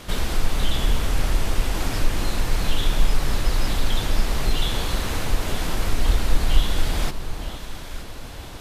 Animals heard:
Golden-crowned Kinglet, Mountain Chickadee, Western Tanager, Yellow-rumped Warbler